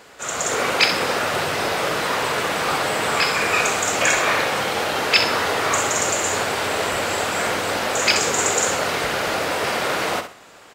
Birds Next to Water Sounds
ambiance, ambience, ambient, atmosphere, bird, bird-noise, birds, bird-song, birdsong, field-recording, forest, morning, nature, river, Scotland, spring, wildlife